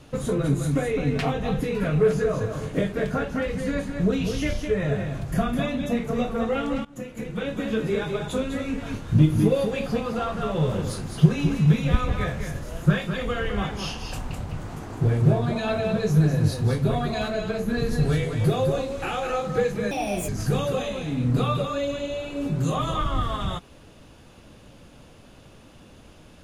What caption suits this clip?
One of the many stores near Times Square (NYC) which are perpetually going out of business installed this public address system recently and was "going to town" trying to bring in customers. It didn't really appear to be impressing anyone.
barker, new-york-city, pitch-man, public-address, sale, sidewalk, times-square